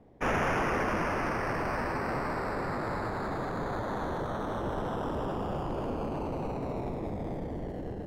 retro video-game 8-bit explosion